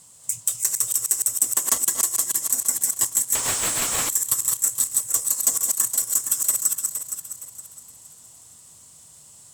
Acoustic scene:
kitchen